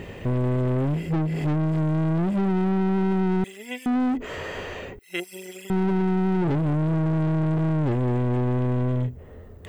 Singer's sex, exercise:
male, arpeggios